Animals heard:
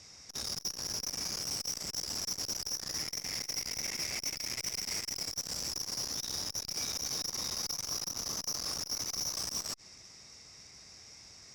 Hauxwell's Thrush, Plumbeous Antbird, Plumbeous Pigeon